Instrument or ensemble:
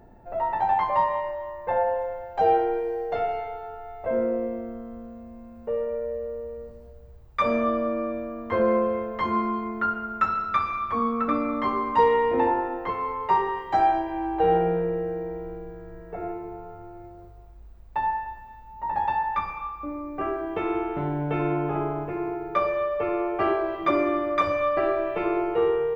solo piano